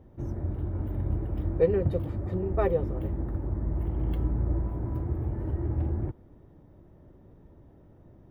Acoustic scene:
car